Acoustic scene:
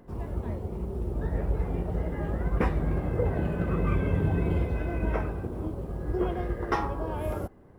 residential area